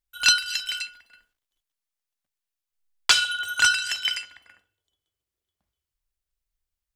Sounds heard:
shatter, glass